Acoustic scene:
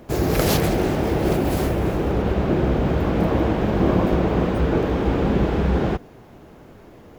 subway